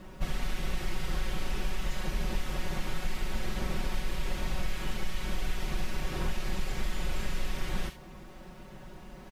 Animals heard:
Golden-crowned Kinglet